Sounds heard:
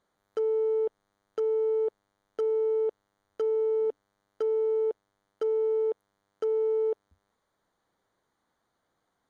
telephone, alarm